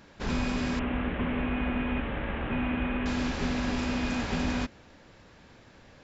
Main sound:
slide rail